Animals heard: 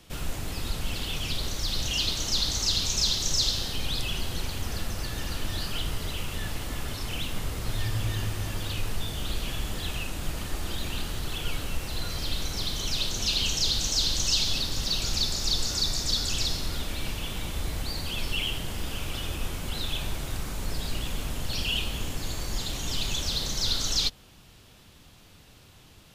American Crow, Black-and-white Warbler, Blue Jay, Ovenbird, Red-eyed Vireo